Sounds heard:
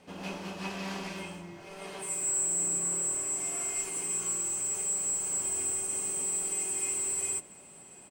drill, power tool, tools